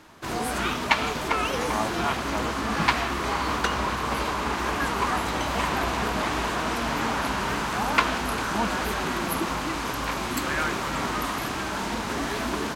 outdoor community festival wide general activity crowd german and english voices and movement steps grass, distant banging construction nearby traffic and tree wind
community, festival, outdoor, people